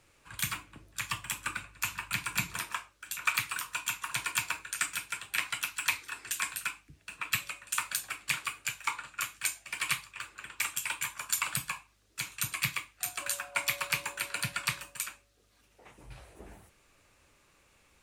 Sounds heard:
bell ringing, keyboard typing